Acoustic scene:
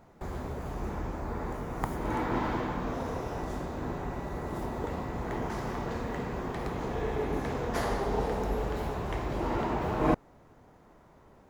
subway station